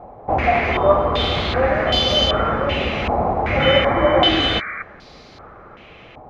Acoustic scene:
subway station